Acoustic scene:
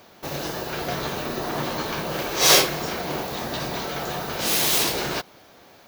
elevator